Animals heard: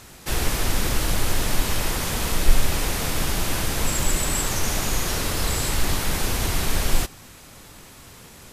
Golden-crowned Kinglet, Red-breasted Nuthatch